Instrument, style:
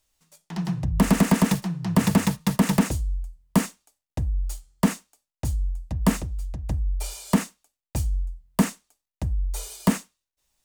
drum kit, funk